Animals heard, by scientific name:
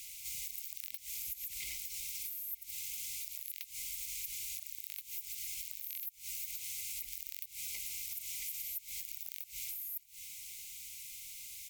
Poecilimon gracilis